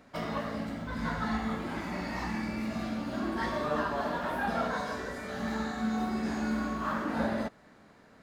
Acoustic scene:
crowded indoor